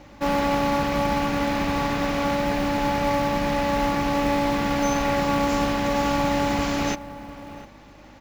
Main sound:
fan